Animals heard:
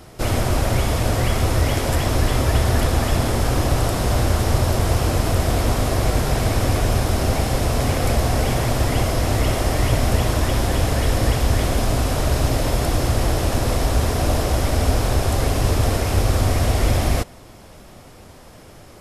Northern Cardinal